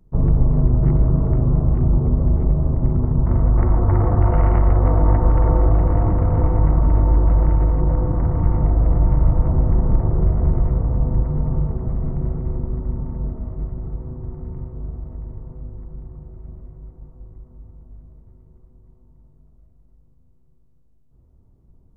ambient sounds 002
It's been a while since I uploaded, let alone made something... enjoy the free creepiness.
Fully made with a 7-string electric guitar, a Line 6 Pod x3, lots of sampling and VST effects
film, creepy, lovecraftian, scary, suspense, dark, ambient, filter, fear, background, spooky, illbient, game, guitareffects, guitar, ambience, fx, terrifying, terror, soundesign, unearthly, texture, soundtrack, monstrous, movie, horror, alien, effect, drone